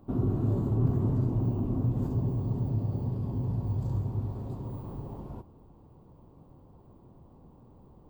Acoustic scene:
car